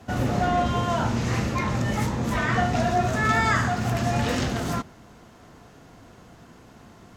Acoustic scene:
crowded indoor